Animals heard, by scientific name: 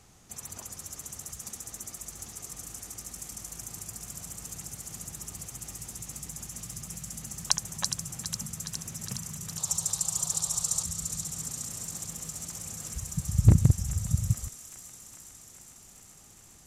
Tettigettalna argentata